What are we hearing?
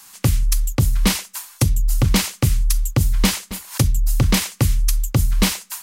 Created in Hydrogen and Korg Microsampler with samples from my personal and original library.Edit on Audacity.
bpm, drums, pack, korg, free, fills, loop, library, groove, pattern, edm, sample, beat, kick, hydrogen, dance